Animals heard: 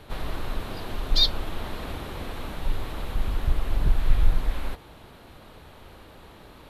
Hawaii Amakihi